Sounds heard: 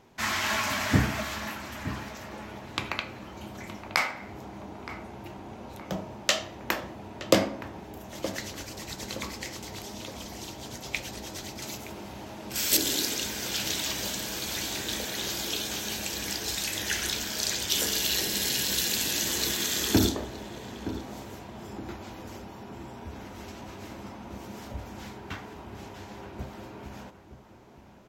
running water, toilet flushing